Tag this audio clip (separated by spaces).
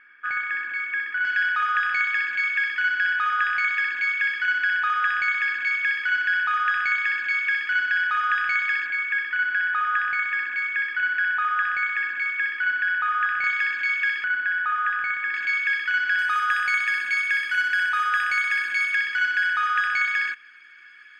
Alien Ambient Audio awe Background Dub Dubstep Effect Electronic Funny Noise Sci-Fi Sound Spooky suspense Synth Weird wonder